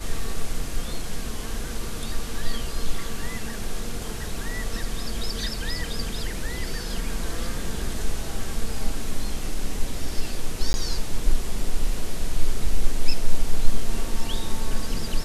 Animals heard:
Chinese Hwamei, Hawaii Amakihi